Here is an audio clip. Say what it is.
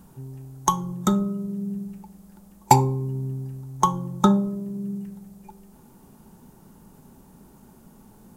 kalimba for kids
Primitive african handmade kalimba. Recorded by Audiotechnica
african, instrument, kalimba, mbira, melodic, piano, thumb